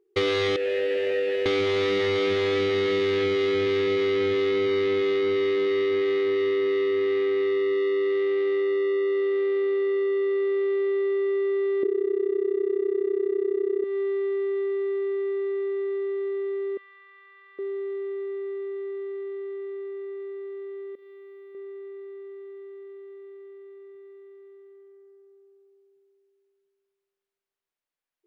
Dist Chr G&B strs 12th up
Actually a Gmj 2 string chord. Fretted 12th fret on both the D (4th) string and the G (3rd) string. Up strum.
lead-guitar, distorted-guitar